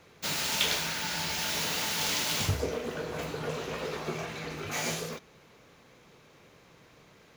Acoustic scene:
restroom